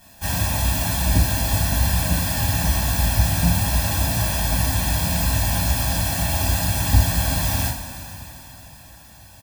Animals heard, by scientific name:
Gryllus bimaculatus